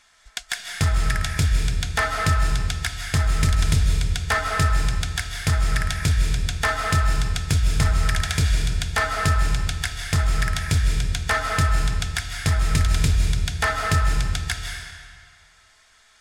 Jump da joint drumloop
A hiphop loop with a lot of swing in it.
drums, groove, hiphop, oriental, rnb